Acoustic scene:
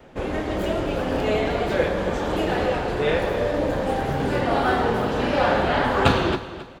crowded indoor